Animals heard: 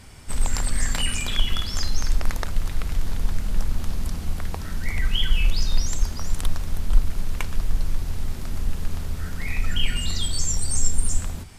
Blackburnian Warbler, Swainson's Thrush